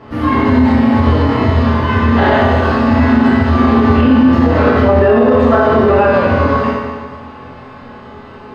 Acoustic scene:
restaurant